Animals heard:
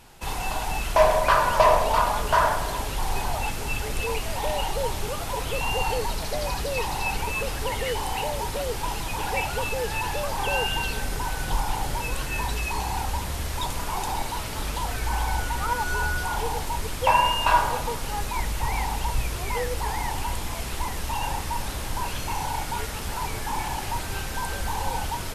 Blue-naped Mousebird, Red-eyed Dove, Ring-necked Dove, Sulphur-breasted Bushshrike